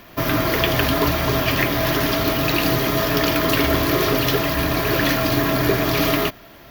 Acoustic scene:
restroom